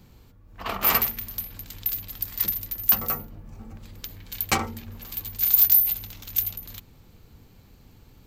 Small chain link (5-6) dropping on metal box (hollow)
chain, clinks, Free, metal, short